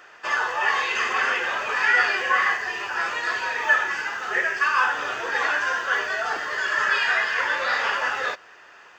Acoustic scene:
crowded indoor